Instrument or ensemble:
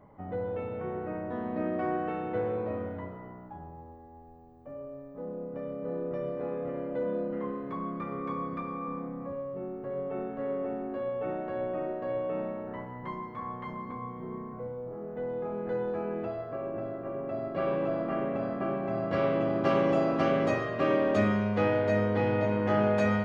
solo piano